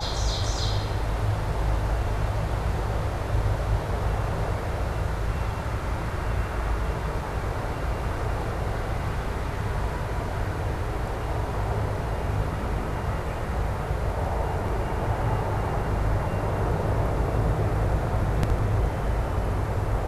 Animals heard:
Ovenbird